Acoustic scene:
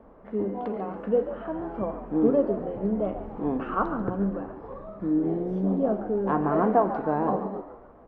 crowded indoor